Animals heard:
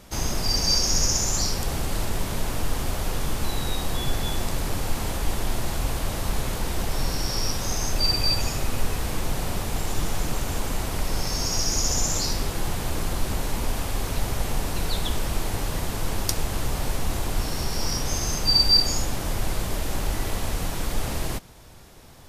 American Goldfinch, Black-capped Chickadee, Black-throated Green Warbler, Northern Parula